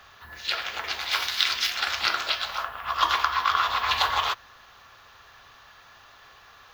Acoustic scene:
restroom